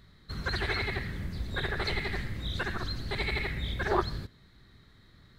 Croaking frogs or toads. Swamp in the city park.
Recorded: 2015-06-25
Recorder: Tascam DR-40